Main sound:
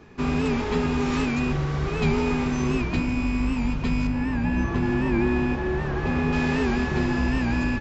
slide rail